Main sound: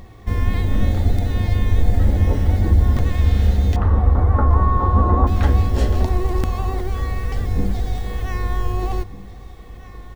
mosquito